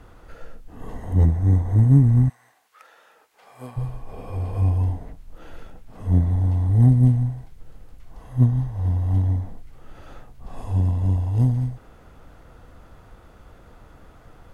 Creepy singing
A creepy person singing.